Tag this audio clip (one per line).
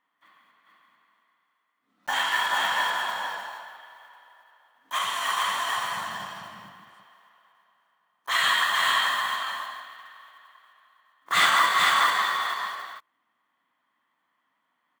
airy
beverage
breath
breathe
drink
female
human
out
pop
refreshed
refreshing
relief
relieved
reverb
sign
sip
soda
taste
woman